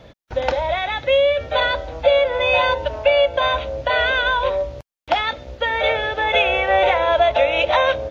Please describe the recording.
Children's Toy Scatting Audio
Three samples of two different toys with audio of child sounding scatting. You wouldn't think I'd find three instances of this in one day, but I did, and all of it is pretty good for weird sampling.
children, gibberish, groove, jazz, kid, low-quality, sample, scat, sing, toy, vocal, voice